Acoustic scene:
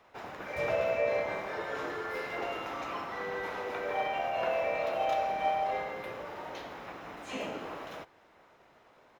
subway station